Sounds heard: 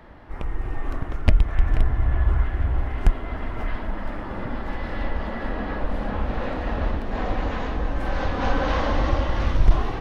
fixed-wing aircraft and airplane, aircraft, vehicle